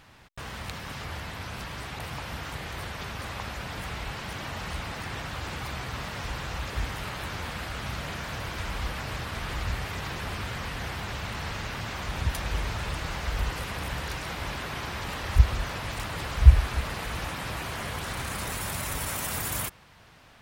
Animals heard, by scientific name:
Gomphocerippus rufus